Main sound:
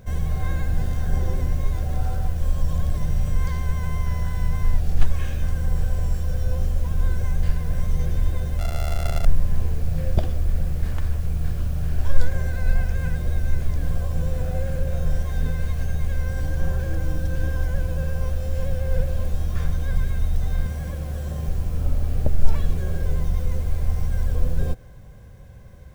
mosquito